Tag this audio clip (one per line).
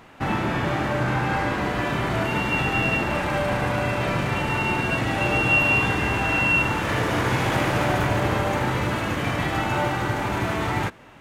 bells
church